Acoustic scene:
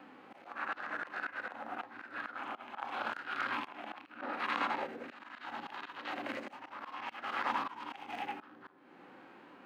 restroom